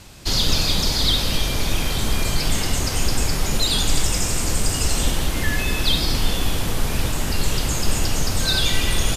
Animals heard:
Blue Jay, Blue-headed Vireo, Ovenbird, Red-eyed Vireo, Tennessee Warbler, Wood Thrush